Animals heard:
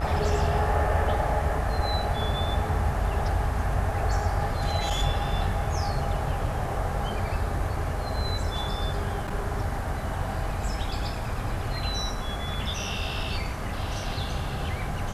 Black-capped Chickadee, Common Grackle, Gray Catbird, Northern Flicker, Red-winged Blackbird